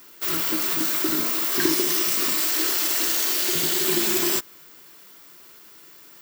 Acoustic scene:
restroom